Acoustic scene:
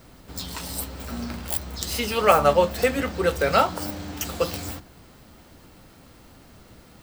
restaurant